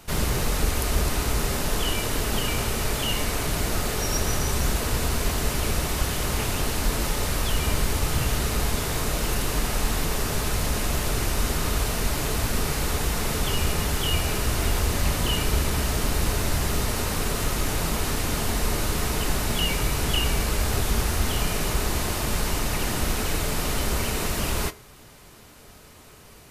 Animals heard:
American Robin, Brown-headed Cowbird